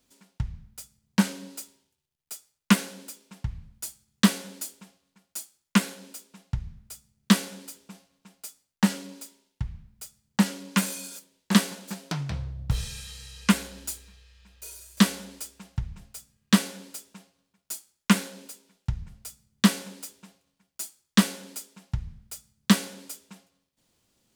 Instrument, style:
drum kit, country